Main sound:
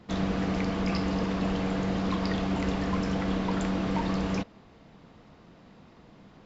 pump